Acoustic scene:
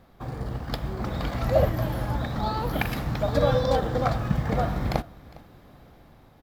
park